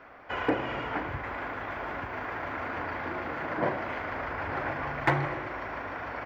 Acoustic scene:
residential area